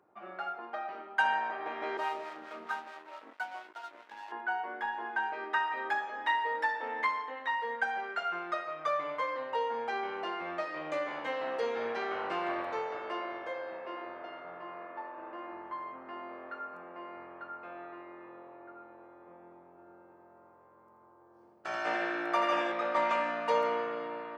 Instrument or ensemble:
solo piano